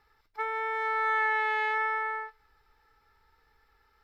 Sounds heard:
wind instrument and woodwind instrument, musical instrument, music